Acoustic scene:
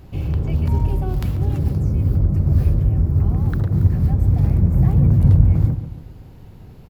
car